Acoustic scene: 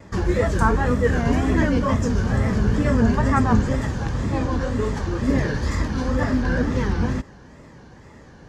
bus